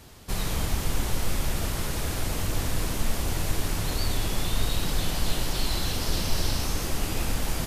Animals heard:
Black-throated Blue Warbler, Eastern Wood pewee, Ovenbird